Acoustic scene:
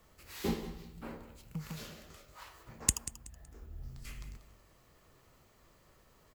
elevator